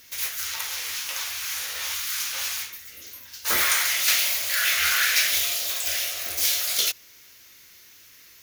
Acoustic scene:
restroom